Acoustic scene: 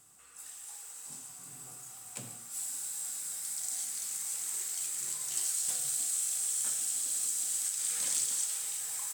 restroom